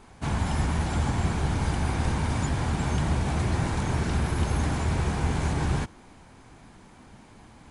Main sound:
jackhammer